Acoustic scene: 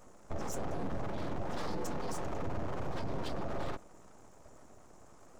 bus